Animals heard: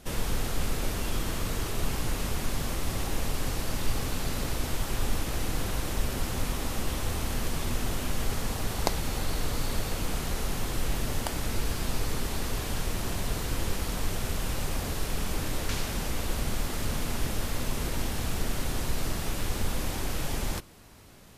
Hermit Thrush, Pine Warbler